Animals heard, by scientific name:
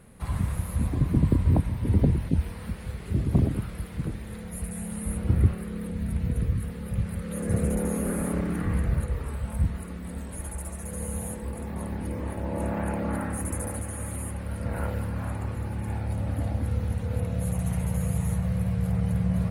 Pauropsalta mneme